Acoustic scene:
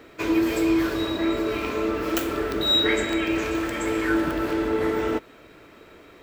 subway station